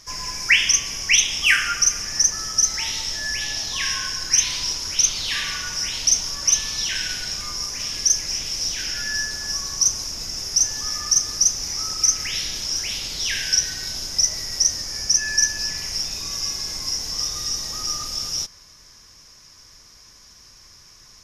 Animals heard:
Black-capped Becard, Black-faced Antthrush, Buff-breasted Wren, Dusky-capped Greenlet, Gray Antbird, Hauxwell's Thrush, Screaming Piha, Thrush-like Wren, unidentified bird